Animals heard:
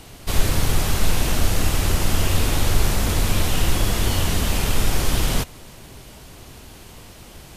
Red-eyed Vireo